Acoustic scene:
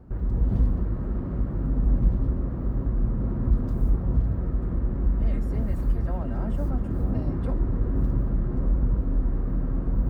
car